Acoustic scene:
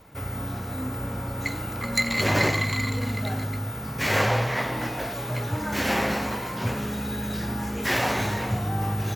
cafe